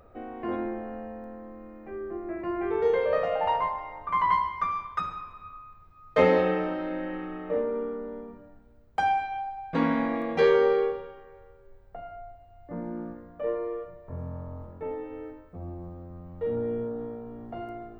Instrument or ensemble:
solo piano